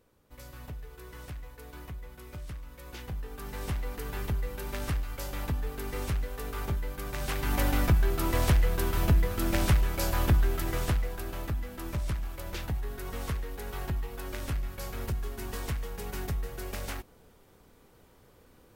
Pretty standard EDM. Created with the stock stuff in Logic Pro X as well as this drum Loop: